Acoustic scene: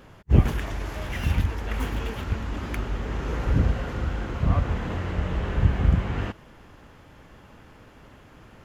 street